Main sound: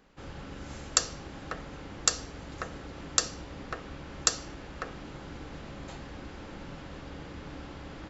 valve